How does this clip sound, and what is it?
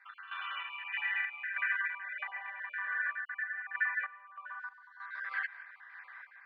Synth tones 2
Playing my keyboard, sequential notes with Garageband effects. Used it for background for narration of a video about the universe.
calm, keyboard, slow